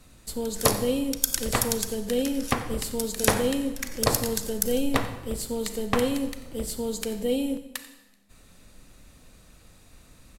SoundScape GPSUK Ayesha,Ester&Rojin 5W
cityrings, galliard, soundscape